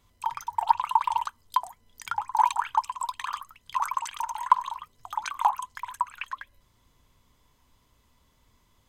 Water Pouring 2
The sound of filling a glass of water